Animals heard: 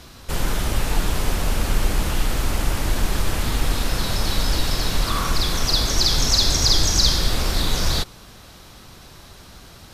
American Crow, Ovenbird